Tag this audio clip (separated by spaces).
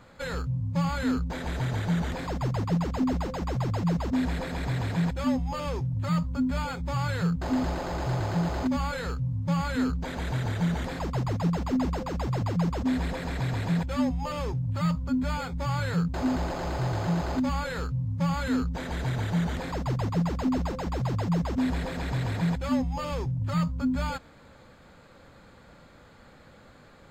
beat mix